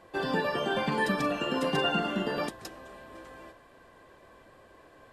WOF slots2
Casino background noises, slot machine noises, clicking,
clicking, background, noises, slot, Casino, machine